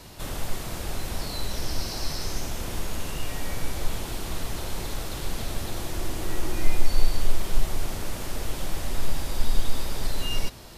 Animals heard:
Black-throated Blue Warbler, Ovenbird, Pine Warbler, Wood Thrush